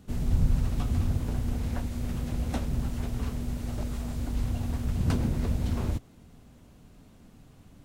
Thunderstorm Indoor
A very energetic thunderstorm recorded from inside a house.
2 Primo EM172 Mic Capsules -> Zoom H1 Recorder
ambient, EM172, field-recording, h1, indoor, primo, rain, room, thunder, zoom